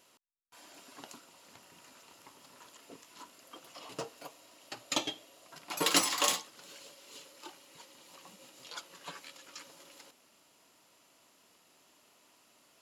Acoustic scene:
kitchen